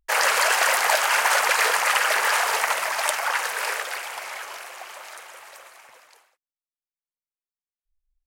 Water of a pool
Ambience sound effect of water coming out from a pool;
design, pool, ambience, sound, water